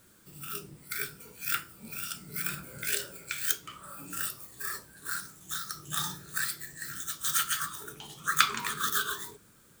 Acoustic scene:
restroom